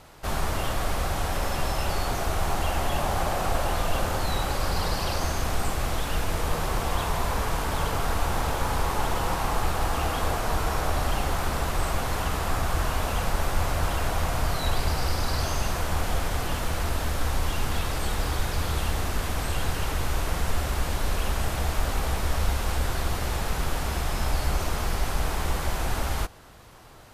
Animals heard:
Black-throated Blue Warbler, Black-throated Green Warbler, Ovenbird, Red-eyed Vireo